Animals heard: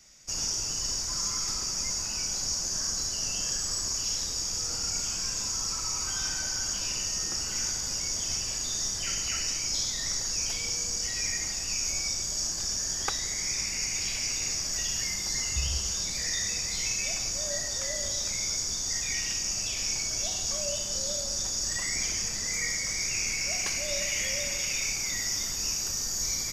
Cinereous Tinamou, Hauxwell's Thrush, Plumbeous Antbird, Plumbeous Pigeon, Thrush-like Wren